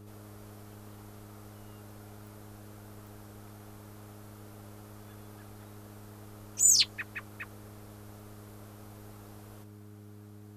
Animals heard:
American Robin, Hermit Thrush